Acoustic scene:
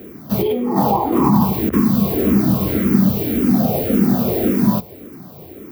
elevator